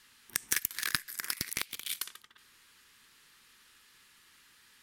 Bone break/crack 2
Made with and egg :D
bone, crack, fight, combat, breaking, fracture, break, bones, cracking